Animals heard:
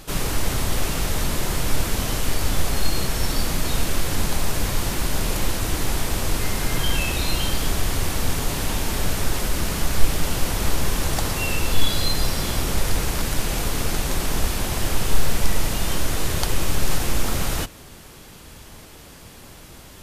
Hermit Thrush